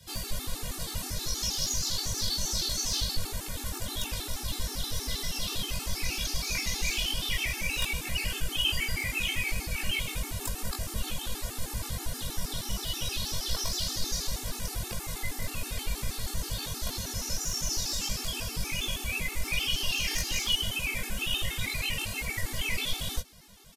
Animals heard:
Black-throated Blue Warbler, Chestnut-sided Warbler, Hermit Thrush, Northern Parula, Ovenbird, Red-eyed Vireo, Rose-breasted Grosbeak